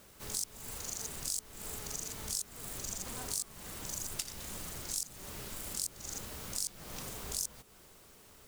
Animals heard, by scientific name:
Euchorthippus elegantulus